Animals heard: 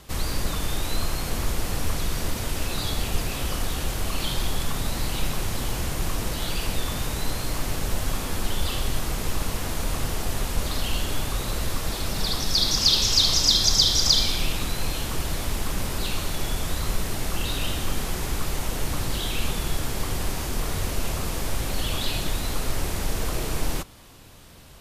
Eastern Wood pewee, Ovenbird, Red-eyed Vireo, Scarlet Tanager